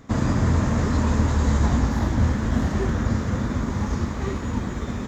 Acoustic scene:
residential area